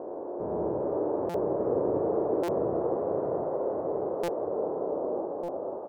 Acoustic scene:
residential area